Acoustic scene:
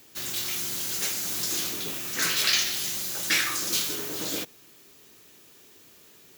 restroom